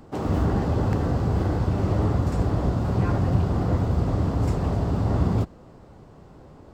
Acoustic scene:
subway